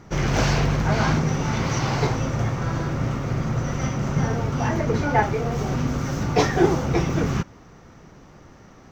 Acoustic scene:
bus